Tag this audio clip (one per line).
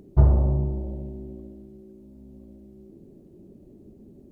1-shot
drum
multisample
velocity